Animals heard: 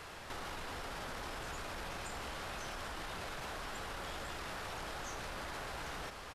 Rufous-capped Warbler